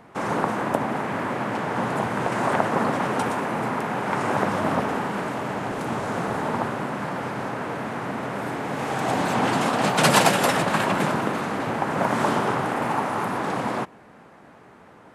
Field recording of Times Square in New York City recorded at 6 AM on a Saturday morning. The recorder is situated in the center of Times Square, some cars (mostly taxis) are underway, some (very few) people as well, cleaners and a team of subway construction workers are on the scene.
Recording was conducted in March 2012 with a Zoom H2, mics set to 90° dispersion.
atmosphere, people, cars, NY, mid-range, morning, traffic, street, ambience, ambient, noise, New-York, Times-Square, field-recording, city, soundscape